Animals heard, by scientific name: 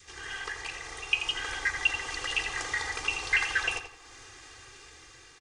Boana bischoffi, Elachistocleis bicolor, Scinax perereca, Sphaenorhynchus surdus